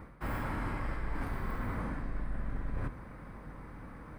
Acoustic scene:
street